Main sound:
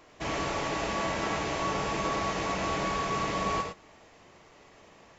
fan